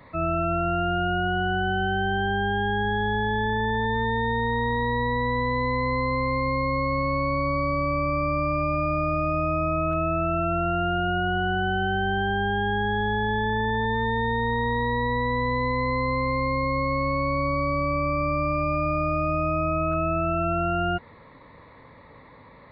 Rising Shepard tone 60sec (take 2)
This is a smoothly rising Shepard tone that I created using Adobe Audition 3's tone generator. I generated the tone as sine waves in 7 different octaves and mixed the results together. The period of repetition is 10 seconds.
(This is a second version in which I removed the phase variance, making the sound monophonic for all practical purposes).
mono, phase, rising, shepard, sine, sine-wave, tone